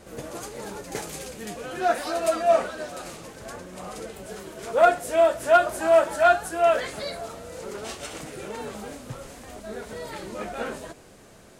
stallholders sell their stuff
recorded Turkey/Istanbul/Fındıkzade Salı Pazarı/
baran gulesen
bazaar, stallholder